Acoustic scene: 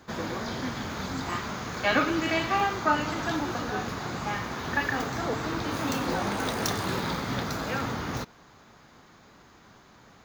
park